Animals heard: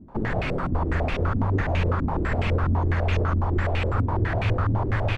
Andean Emerald